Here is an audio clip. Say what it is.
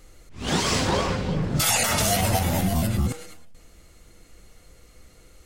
Morph transforms sound effect 5
impact, futuristic, metalic, hit, noise, atmosphere, transformer, woosh, drone, stinger, glitch, moves, Sci-fi, morph, abstract, opening, game, background, horror, metal, dark, rise, transition, transformation, scary, cinematic, destruction